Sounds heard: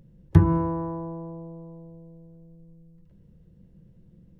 bowed string instrument, musical instrument, music